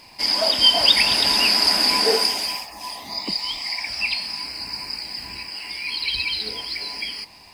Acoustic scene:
park